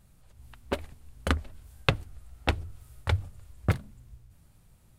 footsteps - wood stairs 02
Walking up wooden stairs with the microphone held to my feet.